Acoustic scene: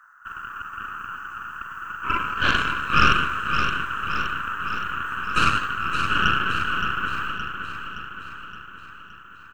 elevator